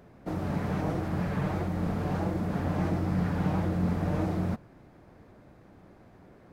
Windrad - Parsteiner See - 201110
Wind wheel close-by lake Parstein. Germany (County Brandenburg).
lake-parstein, wind-engine, wind-wheel